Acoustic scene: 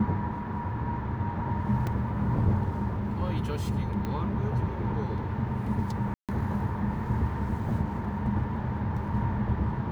car